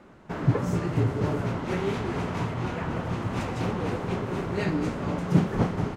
Riding the Green Line T from St. Mary's Street to Kenmore.Recorded using 2 omni's spaced 1 foot apart.
boston, field-recording, mbta, stereo, subway, t, train